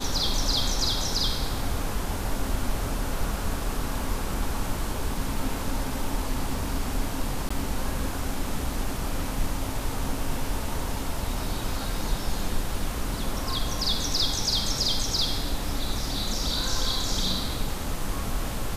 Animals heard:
Ovenbird